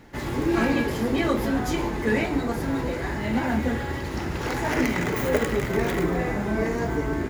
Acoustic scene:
cafe